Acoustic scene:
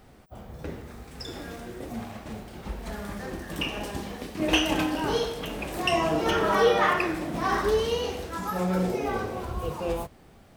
elevator